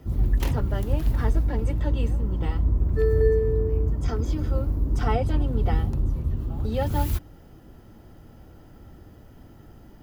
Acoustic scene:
car